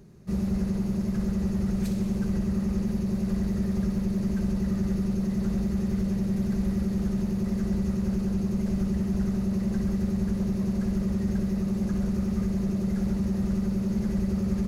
Recorded with an H2, no modifications.
A diesel engine idling on the tracks. I heard the many rhythms in the mechanism and just had to capture.
diesel, locomotive, railroad, train